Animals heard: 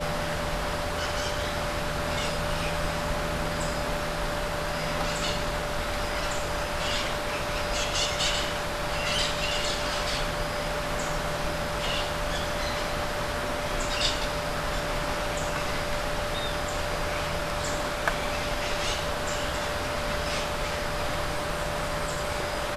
Crimson-fronted Parakeet, Rufous-capped Warbler